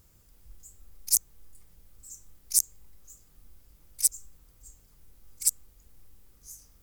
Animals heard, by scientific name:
Eupholidoptera garganica